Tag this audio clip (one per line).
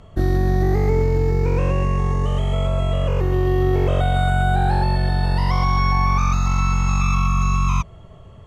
abstract
arp
audio
design
effect
fl
fx
loop
movie
sfx
slow
sound
stretch
studio
time